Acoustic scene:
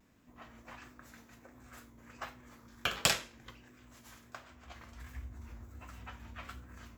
kitchen